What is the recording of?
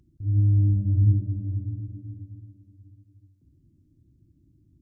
rnd moan2
Organic moan sound
Outdoors, Atmosphere, Creepy, Ambience, Horror